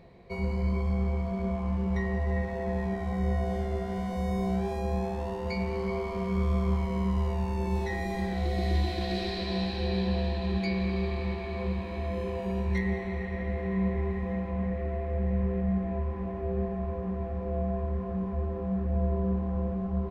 track 1 - ambient wasteland - cut 2
Original composition. Created using Ableton Live + Audacity. A rough cut of an ambient track for a video game.